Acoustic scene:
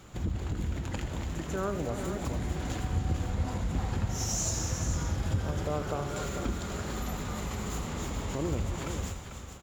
street